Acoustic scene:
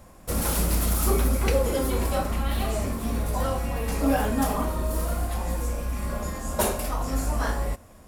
cafe